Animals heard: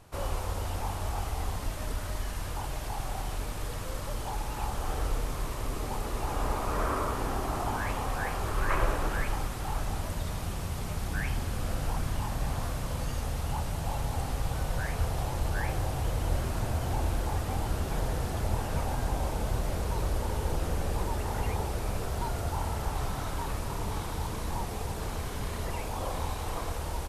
Slate-colored Boubou